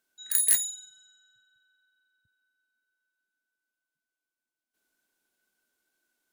Bike bell 10
Bicycle bell recorded with an Oktava MK 012-01